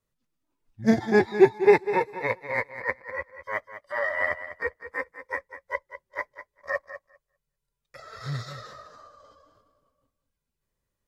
low laugh reverbed
low male laugh (with little reverb)
reverbed, low-laugh